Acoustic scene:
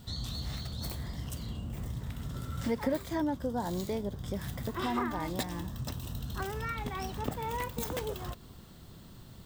park